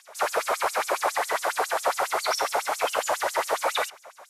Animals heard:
Gray Catbird